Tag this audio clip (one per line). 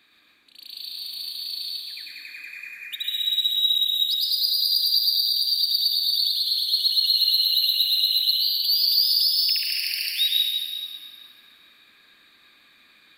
bird
cage
canary
field-recording
metal
singing-bird
tweet